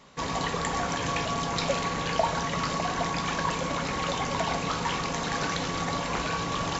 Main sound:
pump